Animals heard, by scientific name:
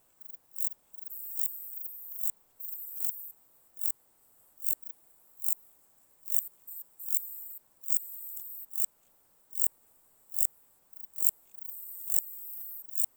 Euchorthippus elegantulus